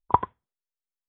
recording of my jaw popping
pop, snare, percussion, snap